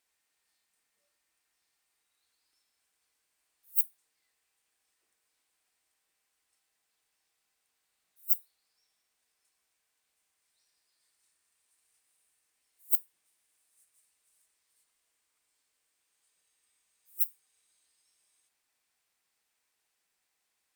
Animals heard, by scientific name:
Poecilimon affinis